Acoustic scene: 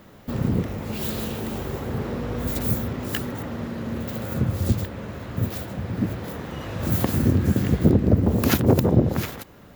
residential area